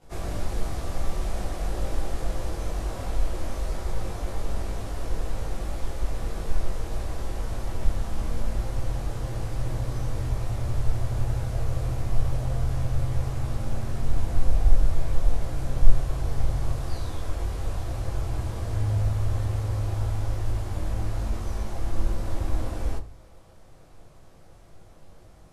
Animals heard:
Red-winged Blackbird, unidentified bird